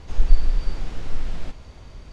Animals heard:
Black-throated Green Warbler